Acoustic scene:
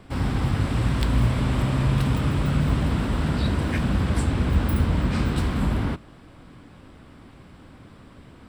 residential area